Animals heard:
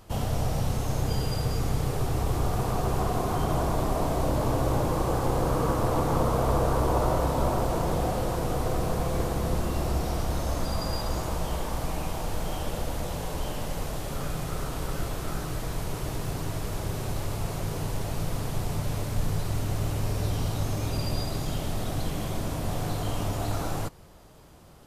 American Crow, Black-throated Green Warbler, Blackburnian Warbler, Ovenbird, Red Crossbill, Scarlet Tanager